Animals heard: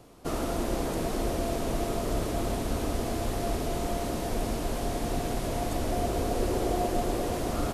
American Crow